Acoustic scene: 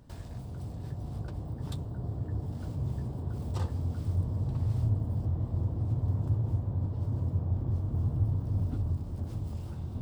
car